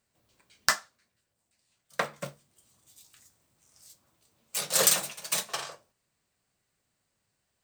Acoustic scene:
kitchen